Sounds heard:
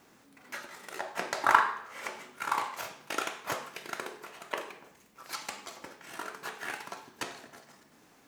scissors, domestic sounds and home sounds